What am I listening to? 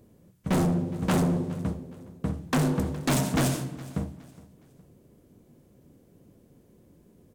toum toum takatata
acoustic, drum, loop, tom